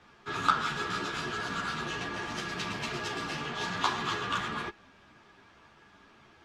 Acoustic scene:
restroom